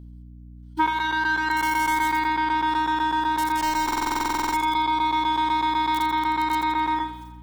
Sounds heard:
wind instrument and woodwind instrument, musical instrument, music